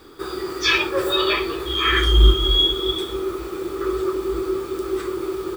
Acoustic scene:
subway